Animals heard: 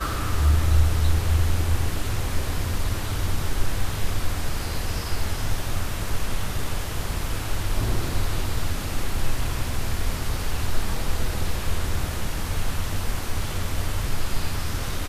American Crow, Black-throated Blue Warbler, Black-throated Green Warbler, Ovenbird